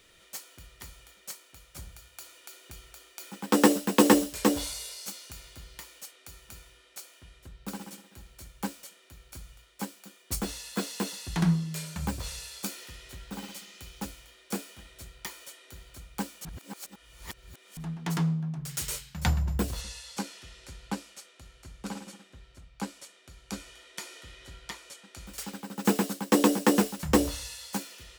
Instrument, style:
drum kit, latin